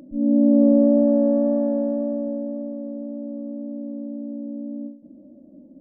Short Minimoog slowly vibrating pad